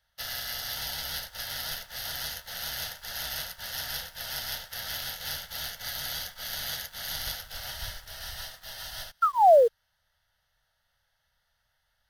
Recording of an electric toothbrush on multiple settings: fast, slow, pulse.
Done with an H2
buzz, can-opener, grinding, machine, mechanical, motor, toothbrush